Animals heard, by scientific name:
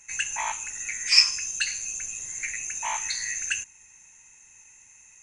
Dendropsophus minutus, Dendropsophus nanus, Leptodactylus podicipinus, Scinax fuscovarius